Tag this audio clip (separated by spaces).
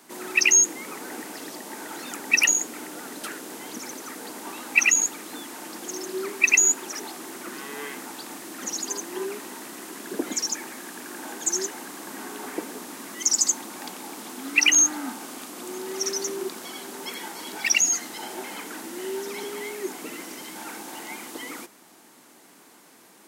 birds field-recording marsh nature stilts warblers